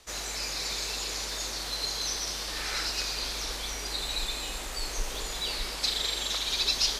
muchty birds2
The Sound of birdsong recorded in woodland near Auchtermuchty, Fife, Scotland.
The sound of a woodpecker can be heard along with crows, wood pigeons and various other birds
Recorded on a Sharp MD-SR40H mini disc with a Audio Technica ART25 stereo microphone